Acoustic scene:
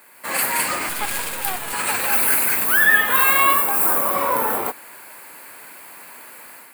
park